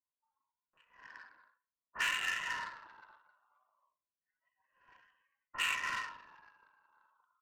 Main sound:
sigh